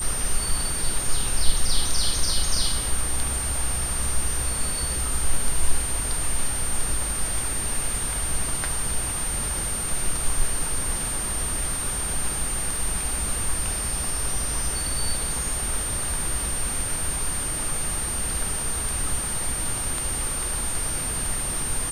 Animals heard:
Black-throated Green Warbler, Ovenbird